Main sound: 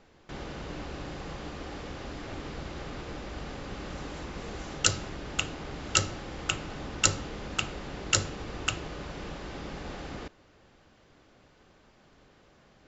valve